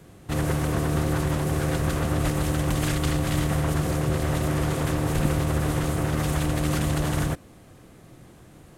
Moottorivene, kumivene, ajoa / Rubber boat, motorboat, start, fast running, stopping, waves splatter against the boat, Yamaha 20 h.p. outboard motor
Käynnistys ja kovaa, nopeaa ajoa aallokossa veneen keulassa, läiskettä aaltoja vasten, pysähdys, moottori sammuu. Yamaha, 20 hv perämoottori.
Paikka/Place: Suomi / Finland / Pori
Aika/Date: 30.07.1993
Boat, Boats, Dinghy, Field-recording, Finland, Finnish-Broadcasting-Company, Kumivene, Moottorivene, Motorboat, Outboard-engine, Rubber-boat, Soundfx, Suomi, Tehosteet, Vene, Veneet, Veneily, Vesiliikenne, Waterborne-traffic, Yle, Yleisradio